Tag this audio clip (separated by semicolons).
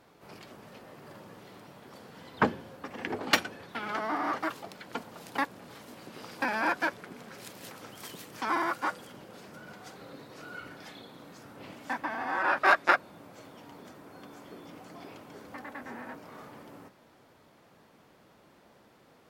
Chicken; buck; farm; animal